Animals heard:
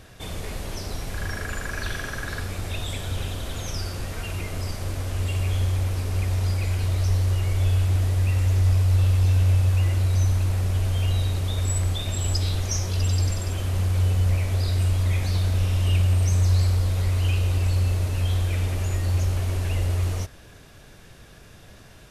Gray Catbird, Song Sparrow, unidentified bird